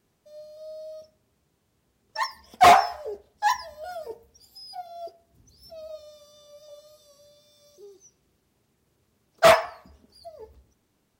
Young dog barking and whining in his crate
It's FINE. He's just upset because we went two seconds without playing with him :D
whining, cry, barking, howl, sad, golden-retreiver, dog, whine, crate